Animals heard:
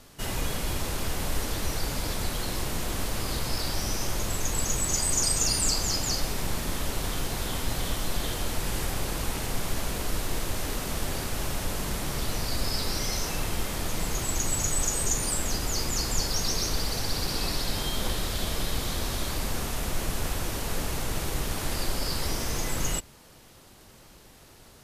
Black-throated Blue Warbler, Blackburnian Warbler, Canada Warbler, Hermit Thrush, Nashville Warbler, Ovenbird, Pine Warbler